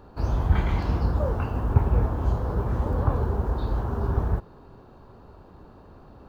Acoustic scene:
park